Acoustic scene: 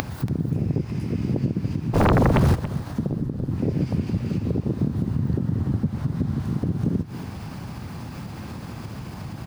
park